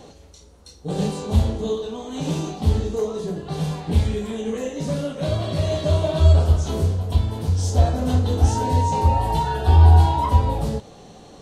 Atmosphere in the beer restaurant "Vegas" in the Omsk, West Siberia, Russia.
People drink and chatting and having fun, clinking glasses, dishes...
Start a new song. People scream.
Recorded: 2012-11-16.
AB-stereo